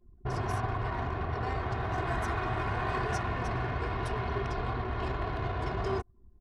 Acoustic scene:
car